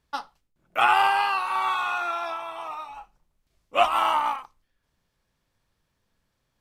Sebastian Denzer - Scream
Scream of pain, falling or other emotions of a character in a war video game.
anger, animal, cartoon, character, english, game, game-voice, language, scream, shout, speak, violence, violent, vocal, voice